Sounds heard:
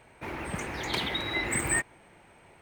footsteps